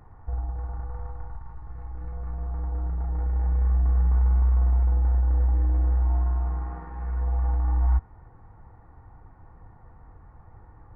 Rugoso LA 2
bohemia glass glasses wine flute violin jangle tinkle clank cling clang clink chink ring
ring, cling, clang, violin, bohemia, clink, clank, jangle, tinkle, wine, glasses, flute, glass, chink